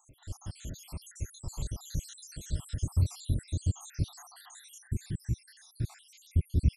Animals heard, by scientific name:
Neotibicen tibicen